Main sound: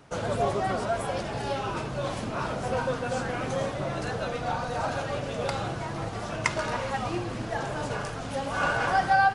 shout